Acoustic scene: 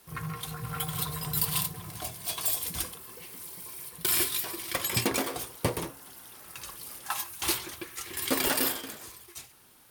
kitchen